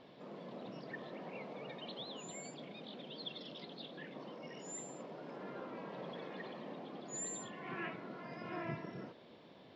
high pitched (7 Khz) call of a bird species unknown to me. Recorded inside the scrub that surrounds a temporary pond in Doñana National Park. Bee-eaters, flies, and wind on shrubs in BG, / sonido agudisimo de una especie de pájaro que no conozco, grabado dentro del matorral que rodea a una laguna temporal, Doñana